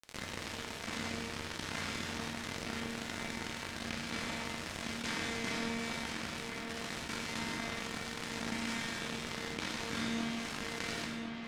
custard-square-with-skateboarders-edited
Stereo recording of about 5 lads skateboarding in a small square (Custard Factory, Birmingham UK). Sound of wheels rumbling and nice meaty thwacks as the lads jump then land. They went around the square and some movement across the stereo image is audible. There is traffic noise from a nearby main road. Some comments and talking between the lads is audible but not clearly articulated. Recorded on a Zoom H2 with the built in front microphones (90 degree nominal separation).
field-recording, skateboarders